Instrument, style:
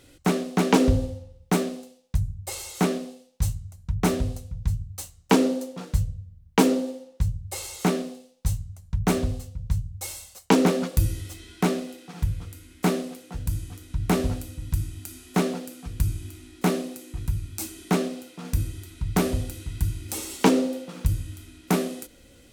drum kit, funk